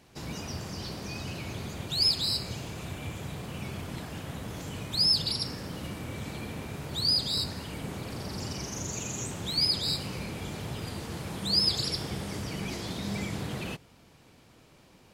EasternPhoebeCreeksideApril10th2013LakeMurphysboro
A recording of an Eastern Phoebe, made near a creek in a typical Midwest Oak/Hickory/Sycamore forest.
This very unique, two-note call, which you may have heard before, is, in my opinion, very beautiful despite it's short duration. Despite this bird's non-colorful plumage, his song makes up for it!
Recording made on April 10th, 2013 around 6:45 in the morning about 15 feet from a small creek. My recorder, the Zoom H4N, was mounted on a tripod in the middle of the creek. I was using the H4N's built-in microphones. Volume level was 80 (on a scale of 100 being the maximum)